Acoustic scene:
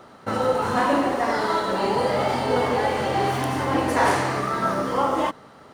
crowded indoor